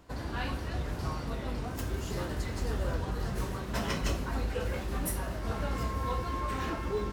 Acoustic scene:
cafe